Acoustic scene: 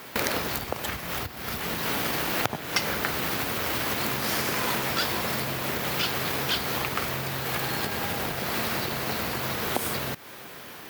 park